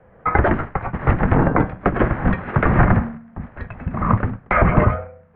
Rummaging in closet
clatter, objects, random, rumble, rummage